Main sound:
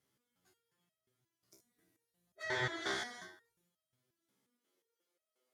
sigh